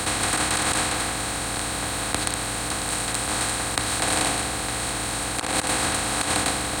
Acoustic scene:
kitchen